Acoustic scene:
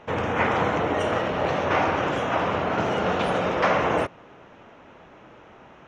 subway station